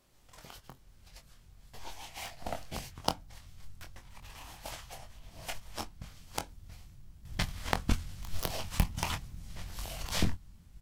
Getting high heels on/off. Recorded with a ZOOM H2 in a basement of a house, normalized with Audacity.